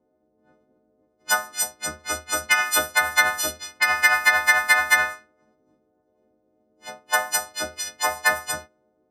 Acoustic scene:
kitchen